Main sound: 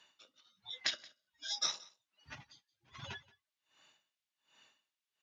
throat clearing